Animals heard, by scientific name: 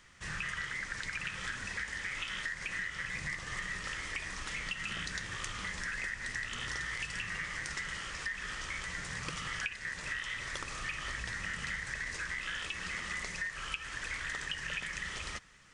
Boana bischoffi, Scinax perereca, Sphaenorhynchus surdus